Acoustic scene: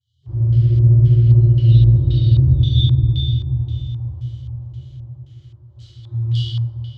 elevator